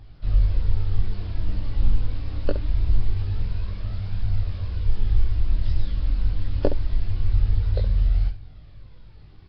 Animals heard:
Hawaii Amakihi